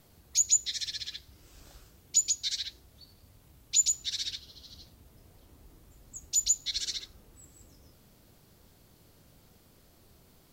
Meise in nahem Strauch zwitschert herum.
Chickadee singing in the woods